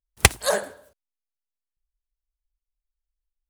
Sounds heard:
human voice